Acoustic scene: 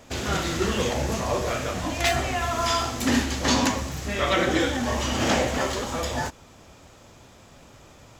crowded indoor